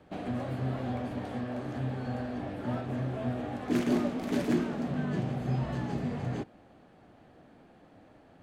Cheers, lots of "ohhhs!" when a goal is missed, some intermission music and general crowd sounds